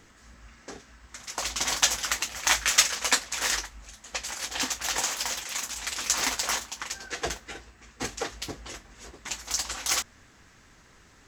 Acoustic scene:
kitchen